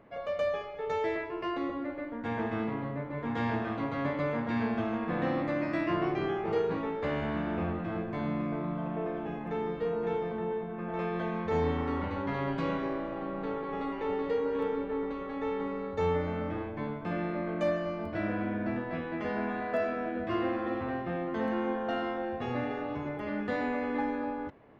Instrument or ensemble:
solo piano